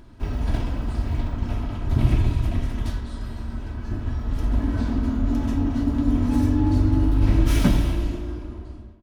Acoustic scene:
bus